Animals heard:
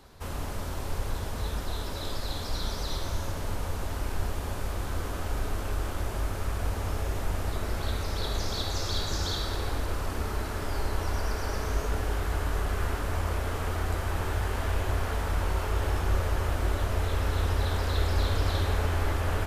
Black-throated Blue Warbler, Ovenbird